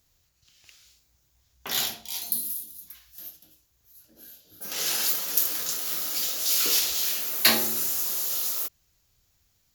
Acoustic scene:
restroom